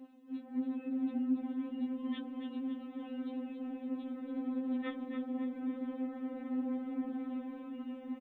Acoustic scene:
car